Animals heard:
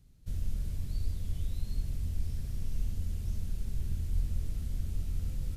Eastern Wood pewee, Northern Parula